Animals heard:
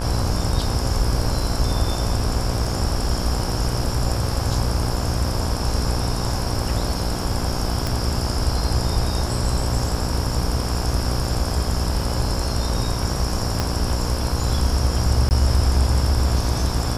Black-capped Chickadee